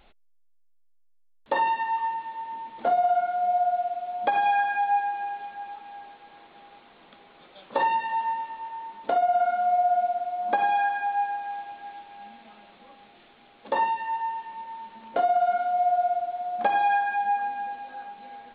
piano vell montseny3 P8170245 29-10-2010
the same than old piano 2 but with higher notes. Sometimes appears faint noises of people and a dog...
montseny3, old, piano